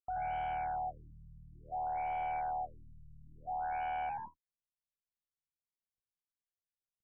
beeeeeeeeeep. Time of Death: 9:37 PM (date the sound was uploaded)
A simple sawtooth and sine mix produced on a midi interface in REAPER with ReaSynth.